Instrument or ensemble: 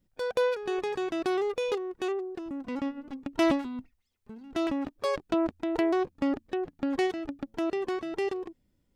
acoustic guitar